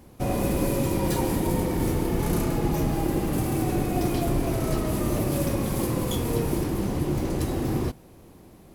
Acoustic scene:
subway station